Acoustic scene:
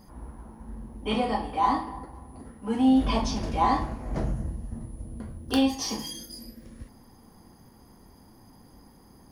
elevator